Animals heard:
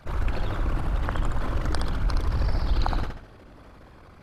Pine Warbler